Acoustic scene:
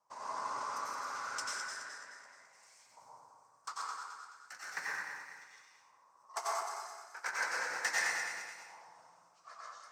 kitchen